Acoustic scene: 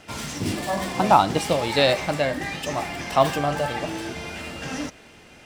restaurant